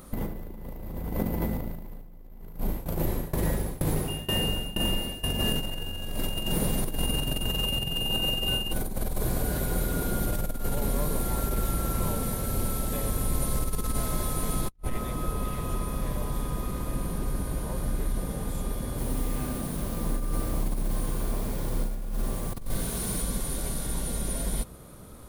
helicopter landing, exit
This recording is real!! Same helicopter, comes in for landing. Interior field recording. Note: Engine does not shut down here.